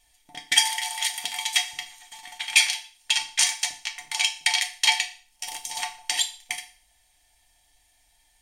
rock in a soda can
recordings of a grand piano, undergoing abuse with dry ice on the strings